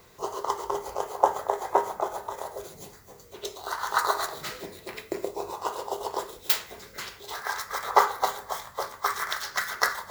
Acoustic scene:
restroom